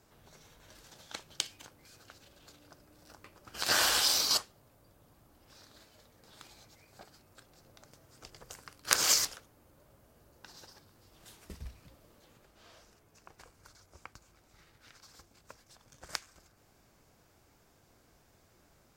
Tearing book pages: The sound of someone hastily tearing paper as well as sometimes tearing it more slowly, ripping sounds, abrupt and noisy sounds. This sound consists of several one shot variations in one take. This sound was recorded with a ZOOM H6 recorder and a RODE NTG-2 Shotgun mic. Post-processing was added in the form of a compressor in order to attenuate some of the sound's transients that caused clipping, while still keeping the rest of the sound's levels audible and vibrant. This sound was recorded by someone both hastily and slowly tearing sheets of paper into several smaller divisions. The smaller divisions would sometimes be placed over each other and then ripped in order to make the sound carry more impact, all while being recorded with a shotgun mic.